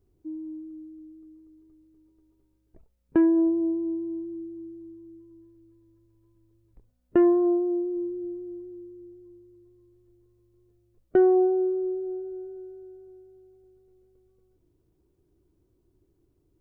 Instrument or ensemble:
electric guitar